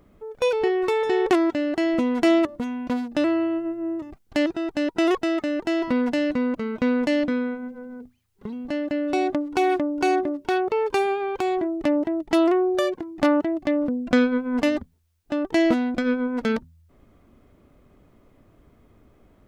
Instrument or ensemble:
acoustic guitar